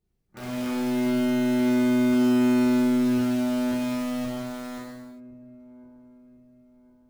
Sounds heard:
bowed string instrument, musical instrument, music